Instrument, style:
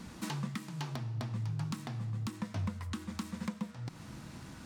drum kit, funk